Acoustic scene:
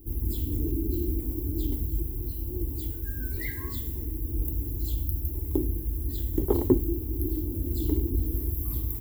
park